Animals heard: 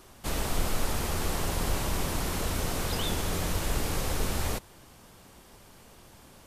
Cassin's Vireo